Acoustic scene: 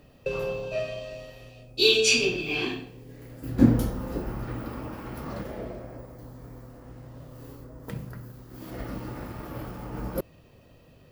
elevator